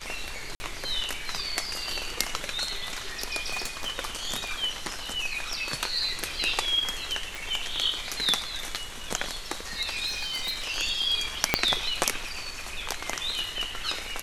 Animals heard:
Apapane, Iiwi